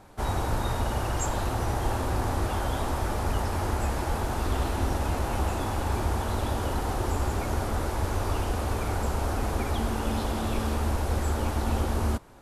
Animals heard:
unidentified bird